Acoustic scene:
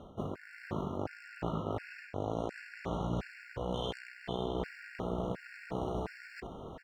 street